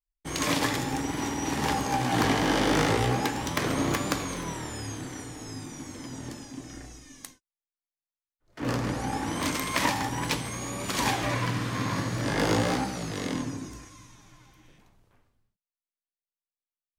food processor blender crunch veggies for smoothie various